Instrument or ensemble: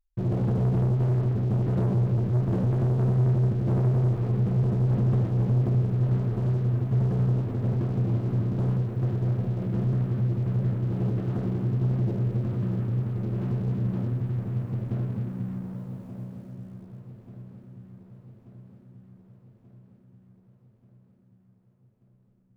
timpani